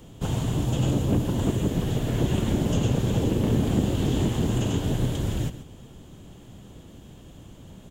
GGB A0217 main cable at NE pylon
Contact mic recording of the Golden Gate Bridge in San Francisco, CA, USA from the main cable near the northeast pylon. Recorded October 18, 2009 using a Sony PCM-D50 recorder with Schertler DYN-E-SET wired mic.
metal, steel, Schertler, contact, microphone, Sony-PCM-D50, wikiGong, cable, contact-microphone, field-recording, Golden-Gate-Bridge, DYN-E-SET, contact-mic, bridge